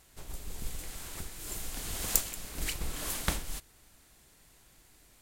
Sound creation produced confined at home by Covid-19. A soundscape narrative travelling by my day by day activities.